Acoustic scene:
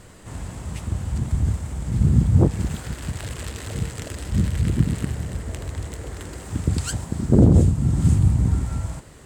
residential area